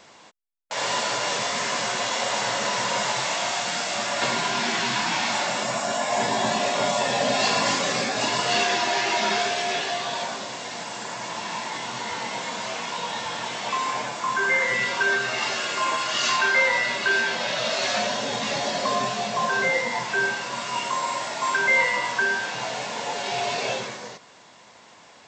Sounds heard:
phone ringing, vacuum cleaner